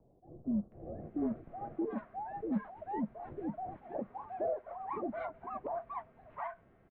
wipe glass window - clean
The sound a cloth makes when you're cleaning glass. Simple as that. I think I recorded this with my Zoom H4